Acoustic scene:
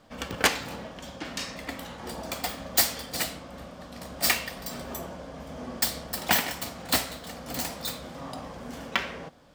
restaurant